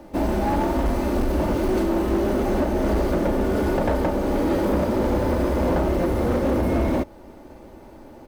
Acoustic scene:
subway